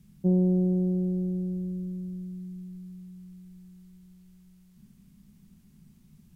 These are all sounds from an electric six string contrabass tuned in fourths from the low A on the piano up, with strings A D G C F Bb recorded using Cool Edit Pro. The lowest string plays the first eight notes, then there are five on each subsequent string until we get to the Bb string, which plays all the rest. I will probably do a set with vibrato and a growlier tone, and maybe a set using all notes on all strings. There is a picture of the bass used in the pack at